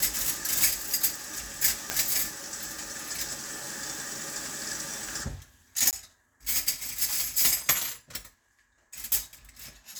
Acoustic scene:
kitchen